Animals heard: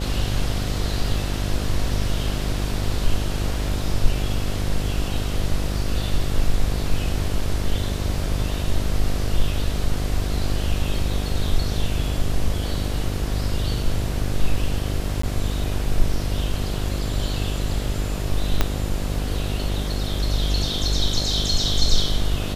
Ovenbird, Red-eyed Vireo